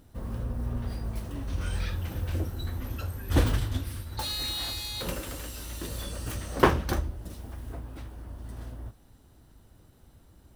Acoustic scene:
bus